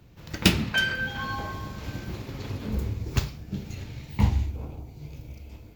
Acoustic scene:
elevator